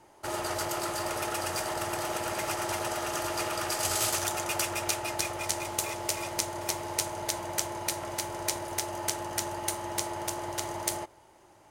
Kaitafilmiprojektori, filmiprojektori, kelaus / Film projector, narrow-film, load up, rewind, film rasping, loose end flapping, stop, switch off, a close sound, Bolex SP80
8 mm projektori Bolex SP80. Filmin pujotus, kelaus, projektorin surinaa, filmin rahinaa, pysähdys, filmin pää jää läpsymään, sammutus.
Paikka/Place: Suomi / Finland / Nummela
Aika/Date: 26.10.1999
Field-Recording, Film, Film-projector, Filmi, Filmiprojektori, Finland, Finnish-Broadcasting-Company, Flap, Flapping, Home-movie, Kaitafilmi, Projector, Projektori, Rewind, Soundfx, Suomi, Tehosteet, Yle, Yleisradio